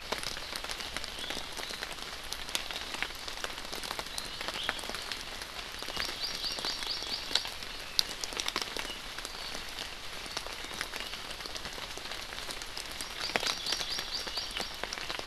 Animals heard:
Hawaii Amakihi, Iiwi